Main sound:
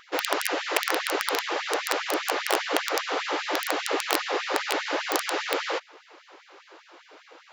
fan